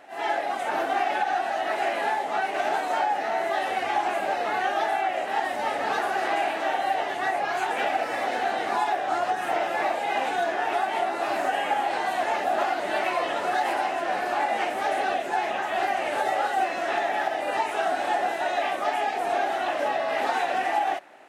MVI 5950 PH Sabong
Recording of sabongan (place wher rooster fights take place in Philippines).
Here, you can hear men shouting to bet on their favourite rooster just before the fight will start.
Please note that this audio file is extracted from a video kindly recorded in February 2018 by Dominique LUCE, who is a photographer.
Fade in/out applied in Audacity.
men, field-recording, betting, bets, rooster-fight, ambience, sabong, voices, shouting, sabongan, Philippines